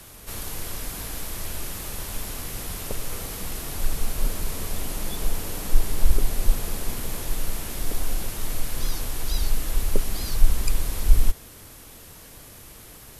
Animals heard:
Hawaii Amakihi